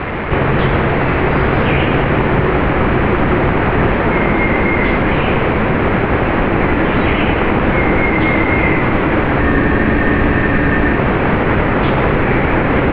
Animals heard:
Red-eyed Vireo, Scarlet Tanager, Tufted Titmouse